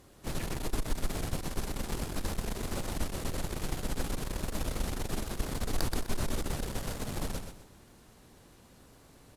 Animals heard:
Hermit Thrush